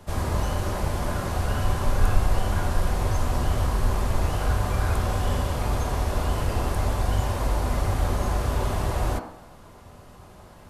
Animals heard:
American Crow